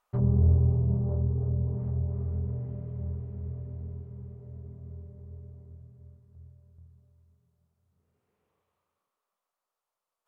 PORTAL LOG IN
warm wooshy login type sound
computer, enter, entrance, login, mnemonic, open, portal, swoosh, warm, warp, whoosh, woosh